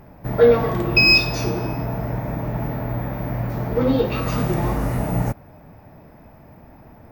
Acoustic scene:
elevator